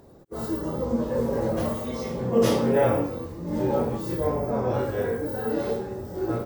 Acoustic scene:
crowded indoor